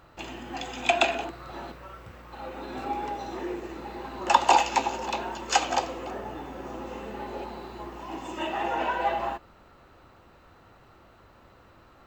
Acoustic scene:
cafe